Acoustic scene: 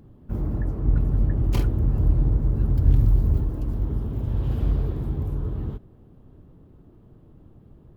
car